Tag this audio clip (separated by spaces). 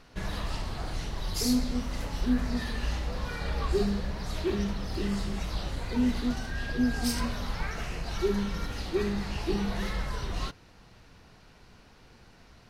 Zoo Barcelona animals Spain calao birds field-recording ZooSonor